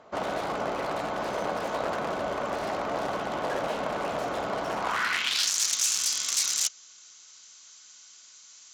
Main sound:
pump